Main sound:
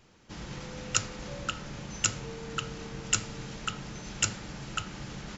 valve